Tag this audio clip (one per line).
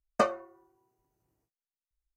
conga
god
home
open
real
record
trash